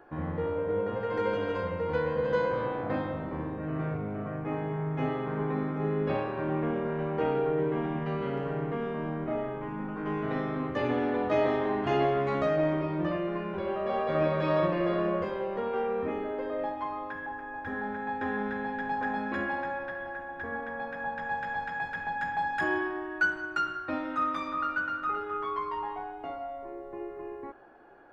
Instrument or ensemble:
solo piano